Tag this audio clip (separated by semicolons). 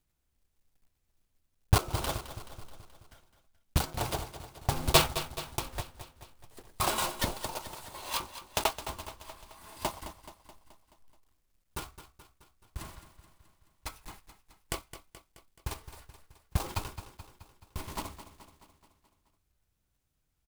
aluminum; clang; clank; drop; hit; impact; metal; metallic; plate